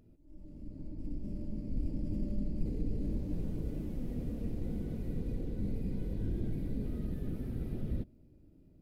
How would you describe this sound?
A long, creepy dark ambience that can loop. Suitable for tense or creepy environments in games or films. Made in FL Studio using Absynth 5.